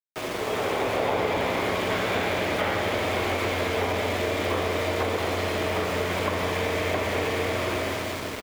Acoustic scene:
subway station